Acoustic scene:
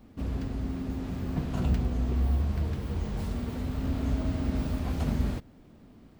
bus